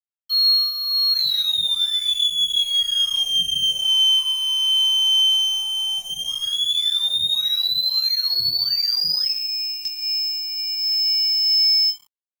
circuit bending baby radio fm